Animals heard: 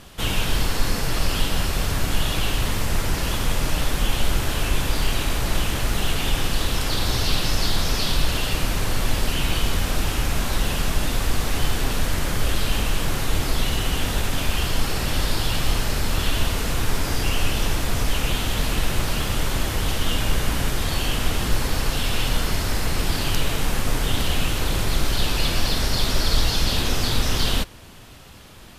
Ovenbird, Pine Warbler, Red-eyed Vireo